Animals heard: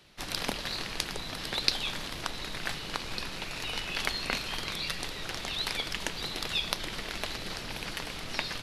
Red-billed Leiothrix